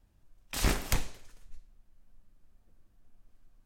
openning an automatic umbrella sound
openning-umbrella, raincoat, umbrella